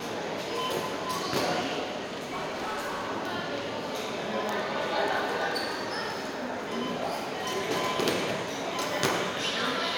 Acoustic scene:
subway station